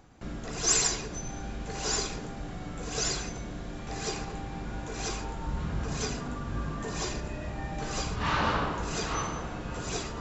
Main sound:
slide rail